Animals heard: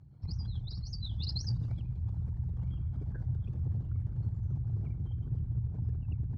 Common Yellowthroat, unidentified bird